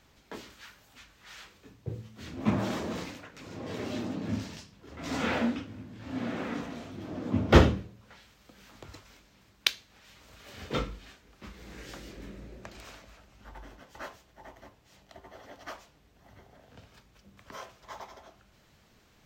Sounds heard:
footsteps, wardrobe drawer open close